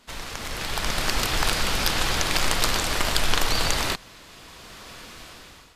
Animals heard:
Eastern Wood pewee